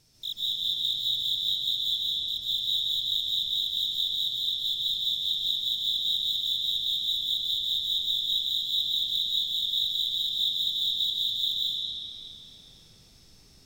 autumn insects2
autumn, fall, field-recording, forest, insects, japan, japanese, nature